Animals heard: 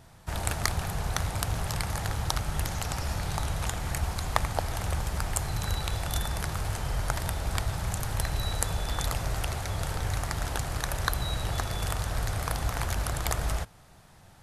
Black-capped Chickadee